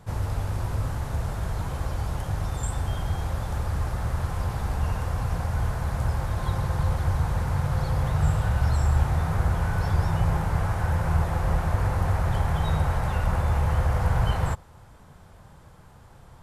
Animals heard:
American Goldfinch, Black-capped Chickadee, Purple Finch, White-throated Sparrow